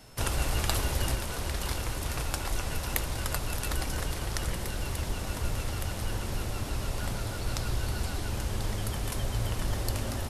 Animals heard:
Blue Jay